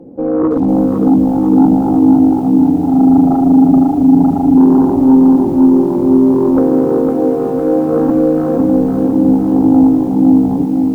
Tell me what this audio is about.
Synthloop in 120bpm with some easy filteringwarp.
loop, pad